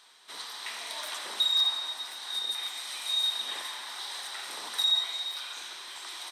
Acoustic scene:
subway station